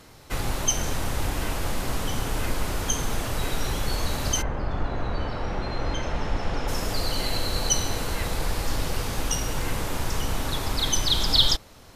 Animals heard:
Ovenbird, Red-breasted Nuthatch, Rose-breasted Grosbeak, Winter Wren